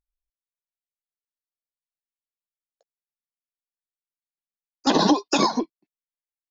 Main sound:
cough